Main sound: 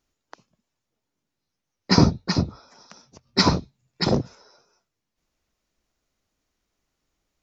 cough